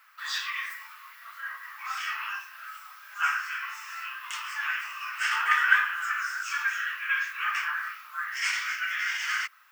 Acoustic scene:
crowded indoor